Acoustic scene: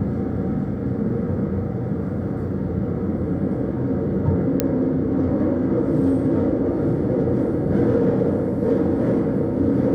subway